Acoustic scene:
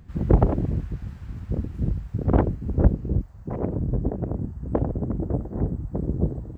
residential area